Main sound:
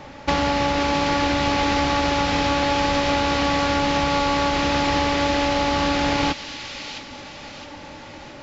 fan